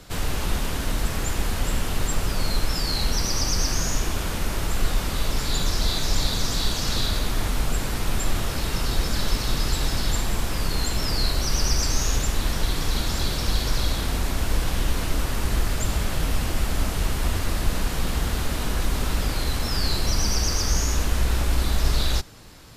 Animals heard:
Black-throated Blue Warbler, Ovenbird